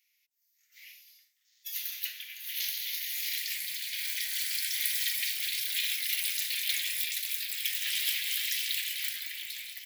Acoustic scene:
restroom